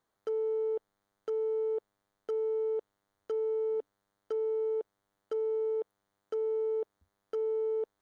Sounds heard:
telephone, alarm